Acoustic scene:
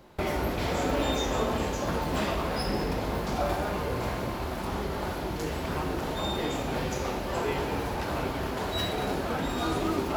subway station